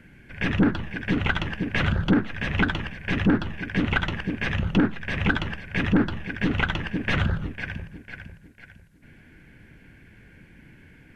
kitchen beat 1 90bpm
Quite minimal and processed to hell.
delay, distortion, filter, funky, kitchen, loop, processed